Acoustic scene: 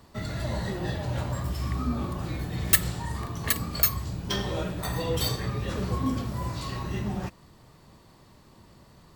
restaurant